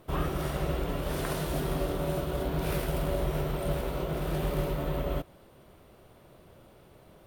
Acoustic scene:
elevator